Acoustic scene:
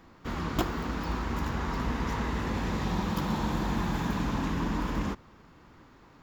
street